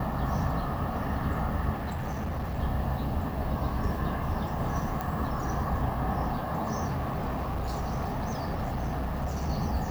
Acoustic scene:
residential area